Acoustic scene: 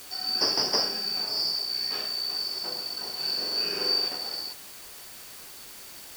cafe